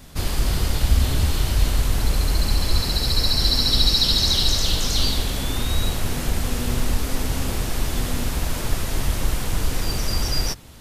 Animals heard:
Eastern Wood pewee, Ovenbird, Pine Warbler, Yellow-rumped Warbler